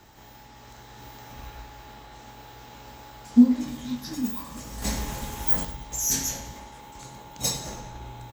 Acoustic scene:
elevator